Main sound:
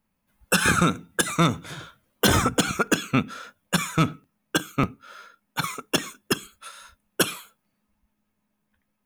cough